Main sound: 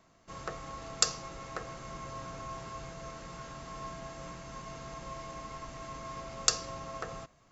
valve